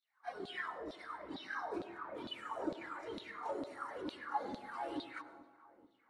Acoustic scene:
car